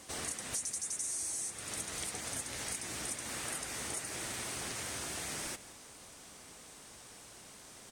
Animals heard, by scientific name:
Pauropsalta mneme